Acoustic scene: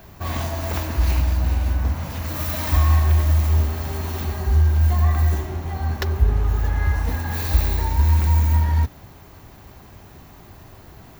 car